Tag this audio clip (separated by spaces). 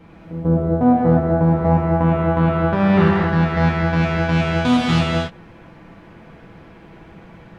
loop techno 125bpm synth Lead